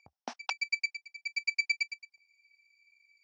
trCJ 8000 loop
Fx from TB303